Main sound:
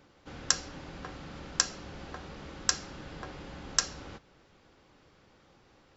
valve